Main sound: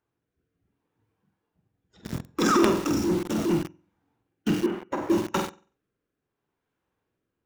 cough